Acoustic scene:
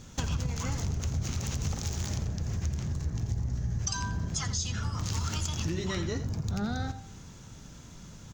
car